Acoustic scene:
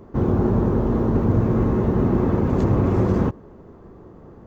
car